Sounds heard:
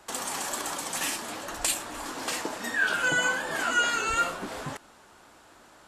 crying and sobbing, human voice